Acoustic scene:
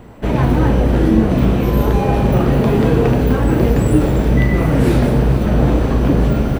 crowded indoor